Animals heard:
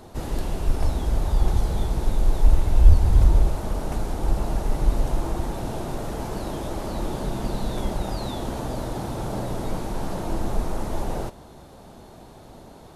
Red-winged Blackbird